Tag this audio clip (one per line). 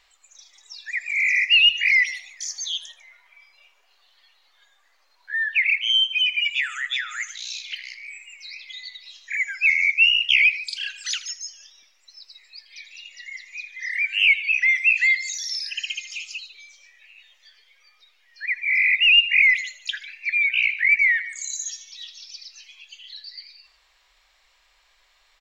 bird
birds
birdsong
nature
sing
spring
tweet